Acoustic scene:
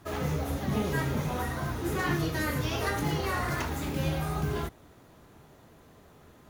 cafe